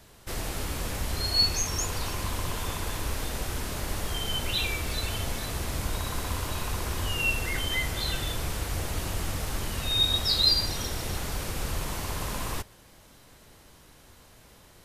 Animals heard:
Hermit Thrush, Orange-crowned Warbler